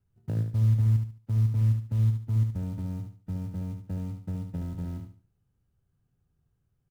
8 bit game loop 007 only bass long 120 bpm
120, 8, 8-bit, 8bit, 8bitmusic, 8-bits, bass, beat, bit, bpm, drum, electro, electronic, free, game, gameboy, gameloop, gamemusic, josepres, loop, loops, mario, music, nintendo, sega, synth